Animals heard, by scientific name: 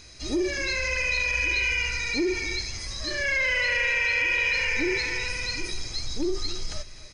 Dendropsophus nanus, Leptodactylus fuscus, Leptodactylus labyrinthicus, Physalaemus albonotatus